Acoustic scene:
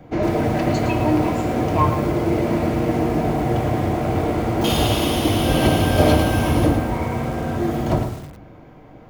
subway